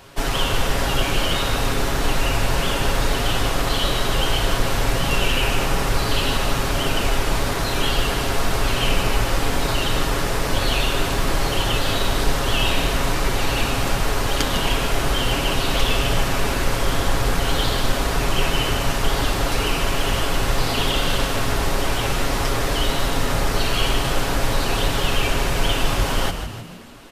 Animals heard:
Red-eyed Vireo